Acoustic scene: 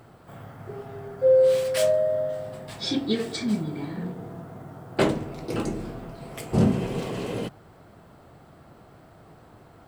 elevator